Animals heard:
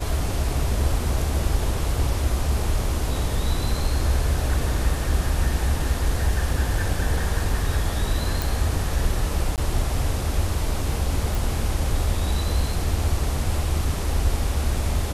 Eastern Wood-Pewee, Pileated Woodpecker